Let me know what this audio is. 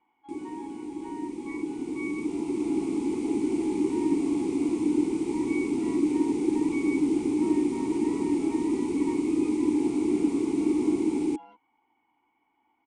field recording from automaton theater, clock